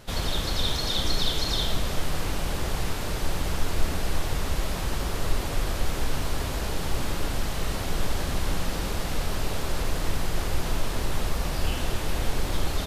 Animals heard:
Ovenbird, Red-eyed Vireo